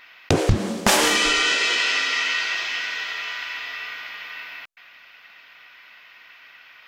Ba Dumm Tss
UI sound effect. On an ongoing basis more will be added here
And I'll batch upload here every so often.
Ba, Dumm, SFX, Third-Octave, Tss, UI